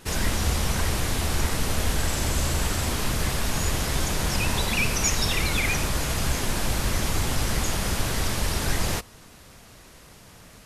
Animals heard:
Buff-throated Saltator